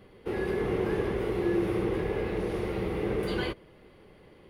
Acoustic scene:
subway